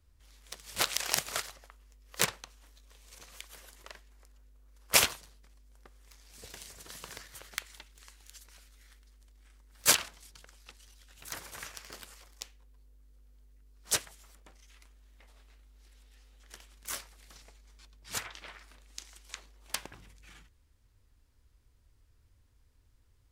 Paper Tear
Some sounds of pieces of paper being torn. Recorded with ME-66 into Tascam DR40
paper, rip, ripping, tear, tearing